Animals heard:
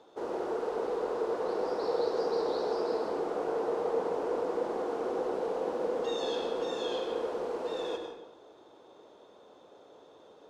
Blue Jay, Common Yellowthroat